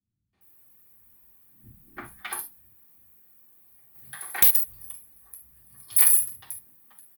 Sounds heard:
door open close, keychain